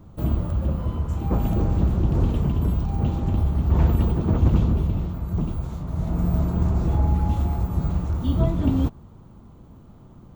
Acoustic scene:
bus